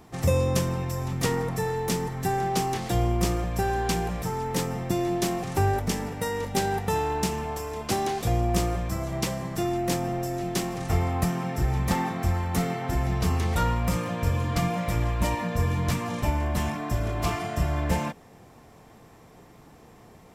Xmas Jam 2
Just a quick holiday melody made by Music Maker Jam